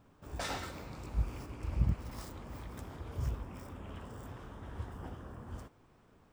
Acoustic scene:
residential area